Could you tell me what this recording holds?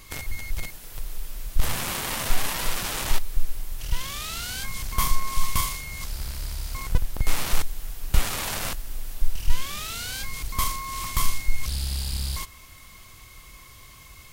cd load 26sedit
sound of a CD drive loading a CD / reading the header. includes background fuzz.
distorted, industrial, machines, noise, unprocessed